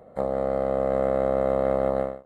fagott classical wind
fagott, wind